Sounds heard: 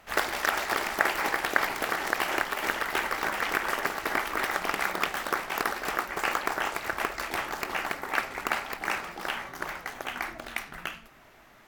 applause, human group actions